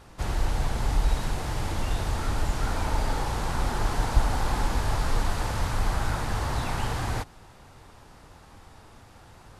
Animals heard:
Gray Catbird